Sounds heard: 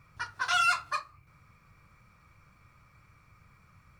chicken and rooster, fowl, livestock and farm animals and working animals, animal